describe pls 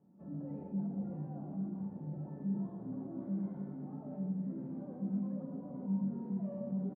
STREET AMBIENCE 1
This is one of three stereo images that I captured on the 24th May in Market Weighton in East Yorkshire at an annual village event called "The Giant Bradley Day". It was a very hot day and I wandered up and down the crowded main street amongst stalls, food sellers and children's entertainers.
ambient, crowd, fayre, fete, happy, people, street, summer, yorkshire